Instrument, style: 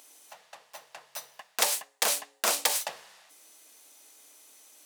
drum kit, rock